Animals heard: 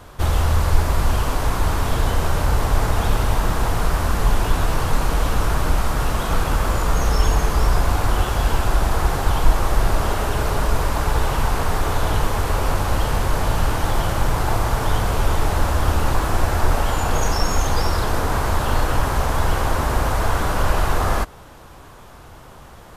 Brown Creeper, Red-eyed Vireo